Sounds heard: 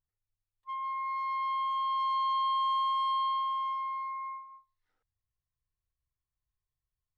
wind instrument and woodwind instrument, musical instrument, music